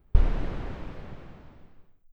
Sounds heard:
boom, explosion